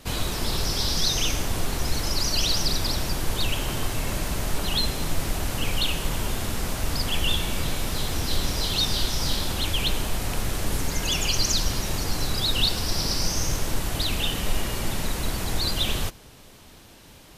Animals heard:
Black-throated Blue Warbler, Chestnut-sided Warbler, Ovenbird, Red-eyed Vireo, Wood Thrush